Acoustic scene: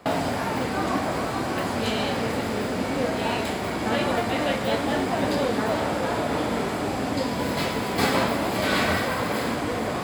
crowded indoor